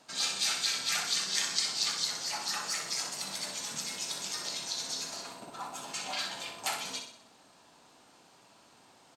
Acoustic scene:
restroom